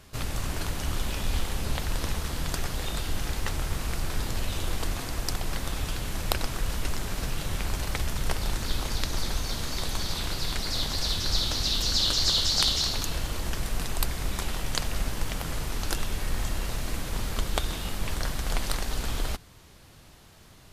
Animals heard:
Ovenbird, Red-eyed Vireo